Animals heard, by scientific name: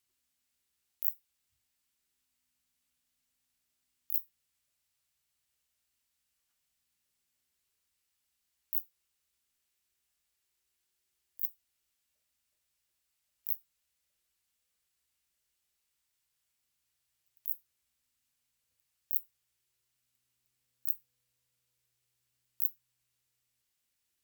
Phaneroptera nana